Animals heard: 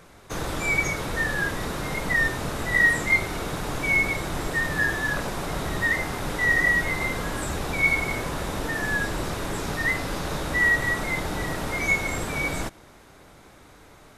Steely-vented Hummingbird, Yellow-backed Oriole